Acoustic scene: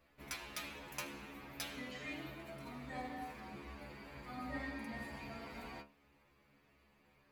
subway station